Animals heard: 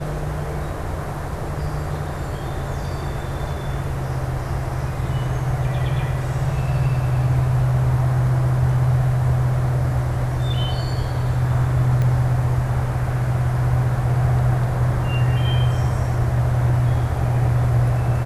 Song Sparrow, Wood Thrush